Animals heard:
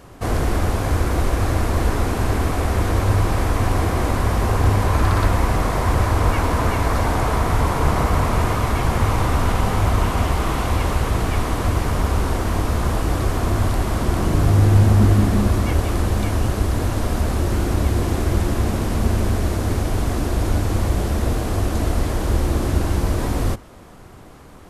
White-breasted Nuthatch